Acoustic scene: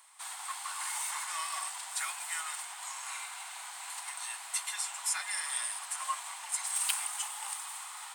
car